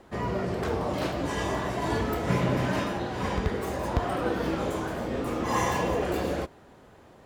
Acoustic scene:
restaurant